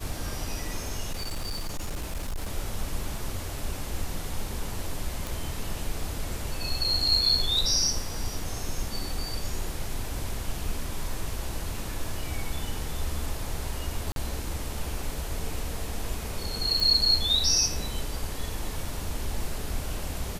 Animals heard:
Black-throated Green Warbler, Hermit Thrush